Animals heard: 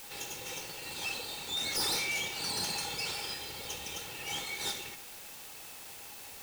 Apapane, Hawaii Akepa, Iiwi, Warbling White-eye